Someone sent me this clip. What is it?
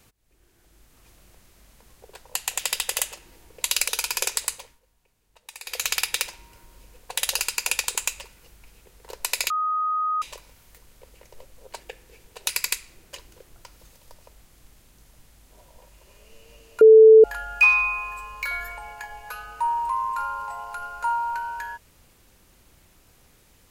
Binaural field-recording of an edelweiss music box, including the wound up noise.